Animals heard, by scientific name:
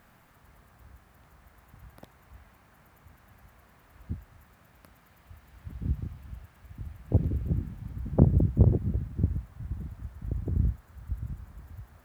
Tettigettalna argentata